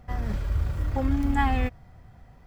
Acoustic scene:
car